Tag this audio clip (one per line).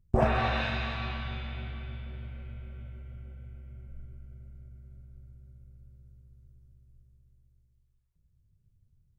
beat
bell
bowed
china
crash
cymbal
cymbals
drum
meinl
metal
one-shot
percussion
ride
sabian
sample
sound
special
splash
zildjian